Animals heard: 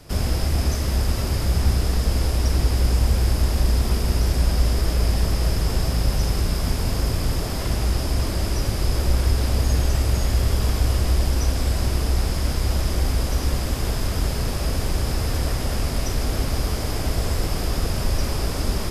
unidentified bird